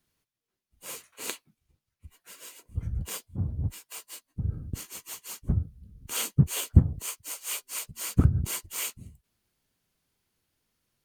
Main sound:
sniff